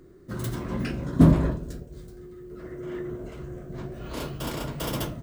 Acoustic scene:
elevator